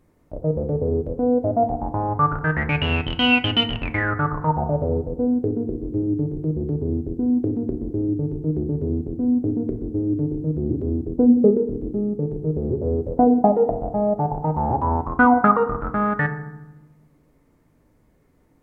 tb-03 120bpm random04
Sampled from my Roland tb-03. Created by using the randomize function. No distortion added.